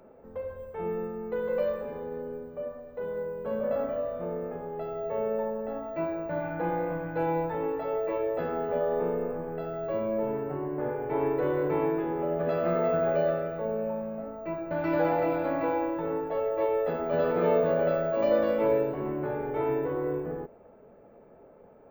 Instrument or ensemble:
solo piano